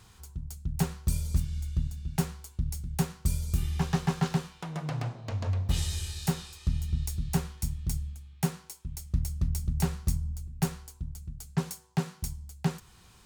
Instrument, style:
drum kit, hiphop